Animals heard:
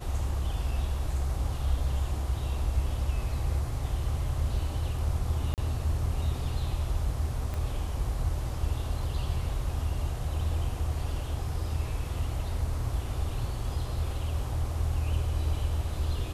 Red-eyed Vireo